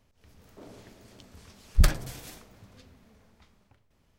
We captured the sound of throwing a flyer into the trash bin located in the entry of the upf poblenou library. We can hear how the paper hits the boundaries of the bin and then the sound of the friction with the plastic bag. The recording was made with an Edirol R-09 HR portable recorder.
campus-upf, crai, dustbin, garbage, junk, library, trash, upf, UPF-CS14